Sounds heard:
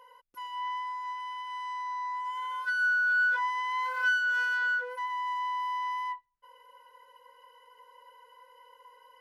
wind instrument and woodwind instrument, musical instrument, music